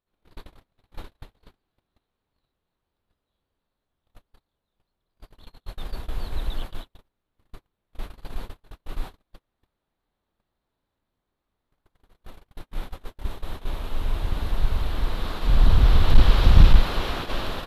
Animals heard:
Eurasian Skylark